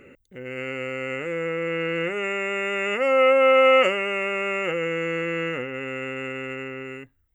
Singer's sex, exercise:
male, arpeggios